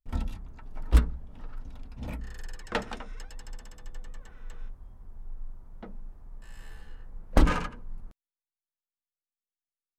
Opening and closing of Ford Taurus trunk